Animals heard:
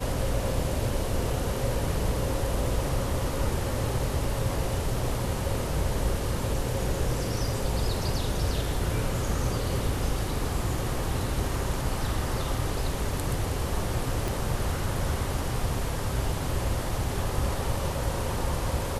Ovenbird